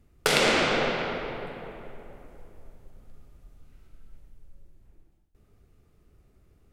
Staircase Impulse-Response very long reverb drop shoe
Inside a staircase we dropped a shoe from the highest point possible. This is the result. Very cool for convolution reverbs!